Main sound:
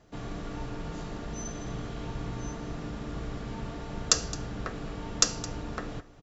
valve